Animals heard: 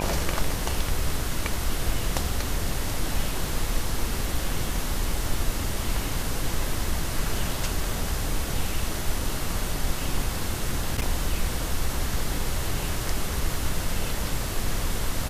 Red-eyed Vireo